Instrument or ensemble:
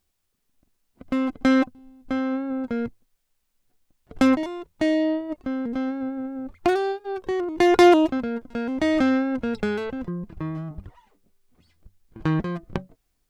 acoustic guitar